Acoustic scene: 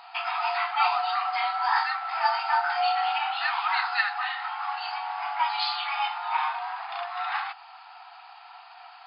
subway